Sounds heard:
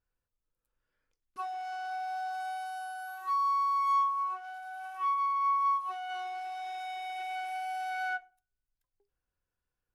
wind instrument and woodwind instrument, musical instrument, music